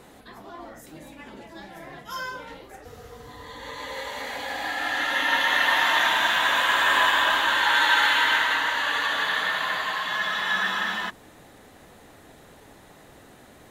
Ghostly Ghouly Screaming
Paulstrecthed recording of a room of people laughing (Audacity). Sounds pretty creepy.
screams, eerie, ghosts, demons, hell, creepy, laughs